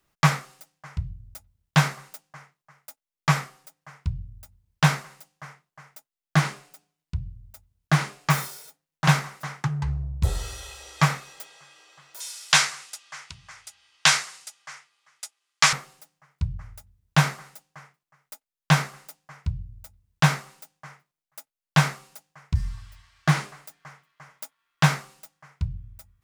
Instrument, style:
drum kit, country